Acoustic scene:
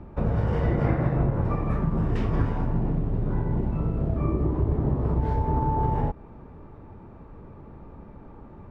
elevator